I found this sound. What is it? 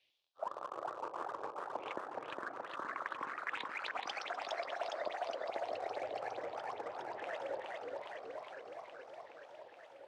delphiz H2O MOUTH SHAKE 2
Delphi is shaking water in his mouth!
fx, h2o, mouth, noise, shake, shaker, water